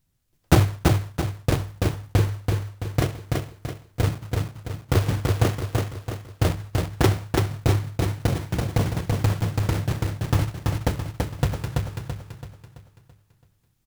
kicking medium-box
kicking a medium-sized wooden box. recorded with a TASCAM DR-07 mk2. unprocessed.
knocking, knock, foley, bump, box, wood, scratch